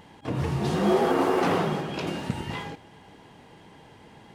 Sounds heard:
subway and metro and underground, sliding door, rail transport, vehicle, door, domestic sounds and home sounds